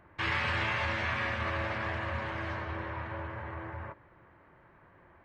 A thick power chord like stab. Good for introductions, a sense of surprise, exclamation point.